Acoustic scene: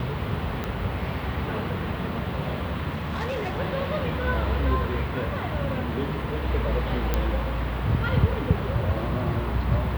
residential area